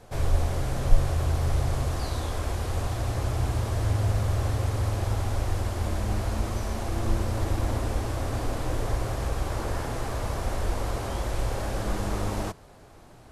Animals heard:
Red-winged Blackbird